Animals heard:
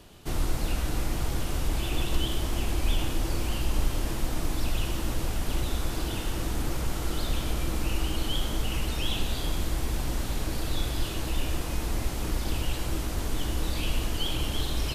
American Robin, Ovenbird, Red-eyed Vireo